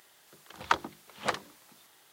Changing gear without engine running from inside the car.